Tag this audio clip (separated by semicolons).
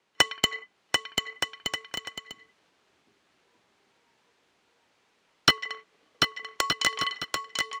Stick; Wood